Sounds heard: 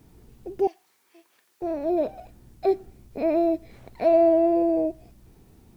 speech, human voice